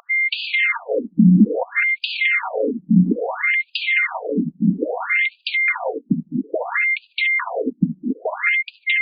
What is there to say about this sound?
bible-drums
Full drums track of Baby